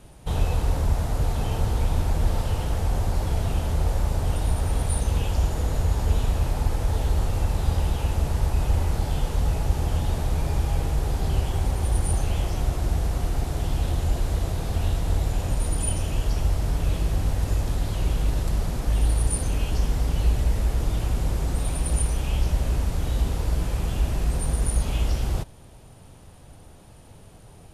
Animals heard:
Black-capped Chickadee